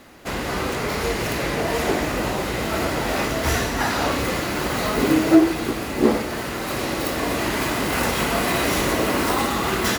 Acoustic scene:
restaurant